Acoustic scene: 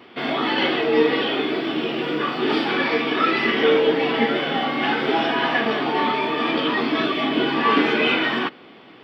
park